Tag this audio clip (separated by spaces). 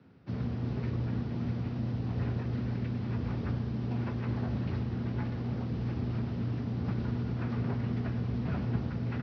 washer household laundry loop quiet dryer